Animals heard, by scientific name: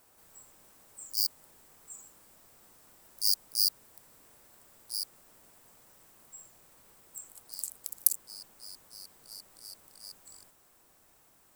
Eumodicogryllus bordigalensis